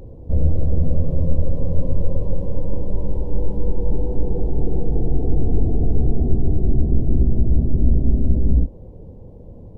Haunting Ambiance
Another creepy, rumbling, 100% seamless ambient soundtrack, this time with some very spooky phantom-like moaning! The only thing missing is some ghostly rattling chains ;)
Made in Audacity.
ambient, creepy, dark, eerie, fear, haunted, horror, loop, loopable, phantom, rumble, scary, seamless, spooky, suspense, voices